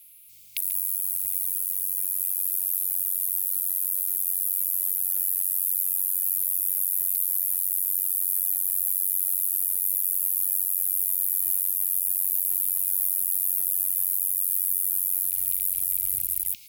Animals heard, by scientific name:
Roeseliana ambitiosa